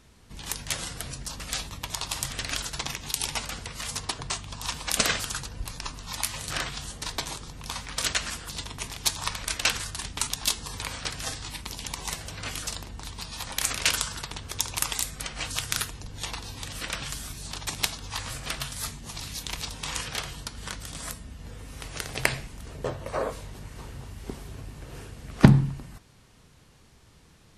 Turning the pages of the book 1st Chronicles in the bible (dutch translation) the church has given my father in 1942. A few years later my father lost his religion. I haven't found it yet.
paper, book, turning-pages